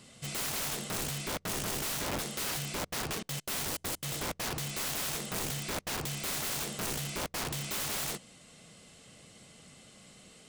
variation of "apox-A" : vst slicex reconstuct sample" and soundforge 7 for edition